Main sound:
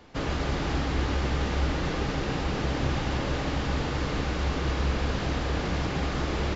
fan